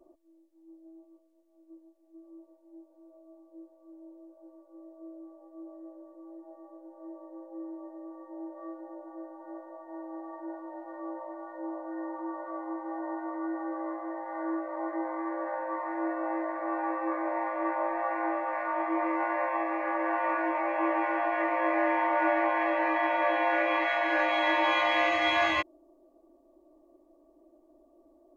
Clang Cinematic Reversed With Deep Kick (2)
Compressed version of Clang Cinematic Reversed With Deep Kick , echo on the kick.
transition, climactic, cinematic